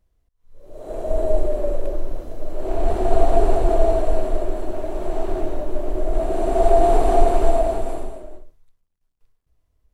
wind by human, blowing near the microphone (Behringer B1)